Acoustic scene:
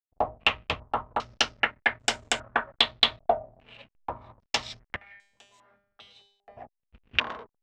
kitchen